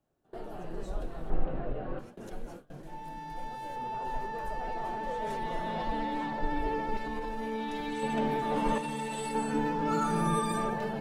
crowd arquestra warmingUp 2
minutes before starting concert by Macau Chinesse Orchestra